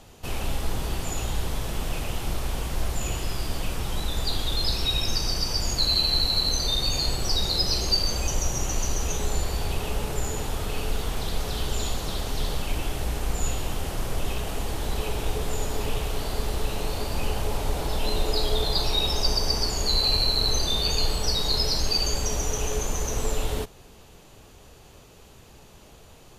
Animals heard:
American Crow, Black-capped Chickadee, Eastern Wood pewee, Ovenbird, Red-eyed Vireo, Winter Wren